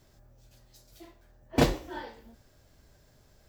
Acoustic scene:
kitchen